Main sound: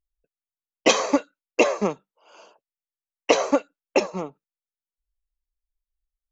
cough